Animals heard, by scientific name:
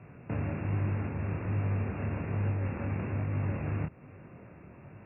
Poecilimon veluchianus